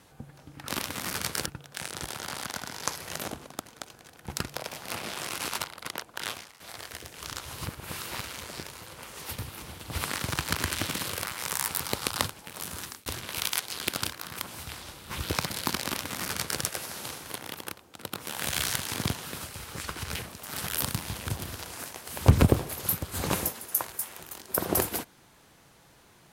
Scrunching the collar of my sweet leatha bomber jacket for some stretching/straining sounds. Also flapped it around a bit, apologies for the peaks in that part.
Recorded on Sony PCM-D50
clothes, scrunch, medieval, rustle, clothing, stretch, leather, squeak, jacket, flap